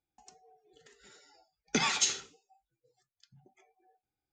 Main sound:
sneeze